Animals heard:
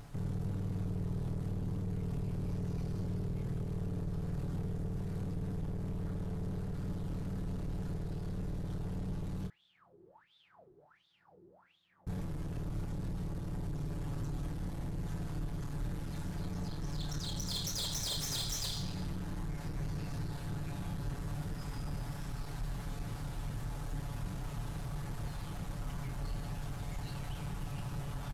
American Goldfinch, Brown-headed Cowbird, Gray Catbird, Ovenbird